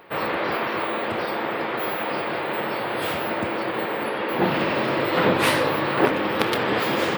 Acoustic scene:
bus